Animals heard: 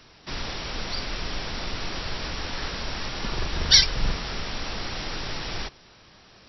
Hawaii Amakihi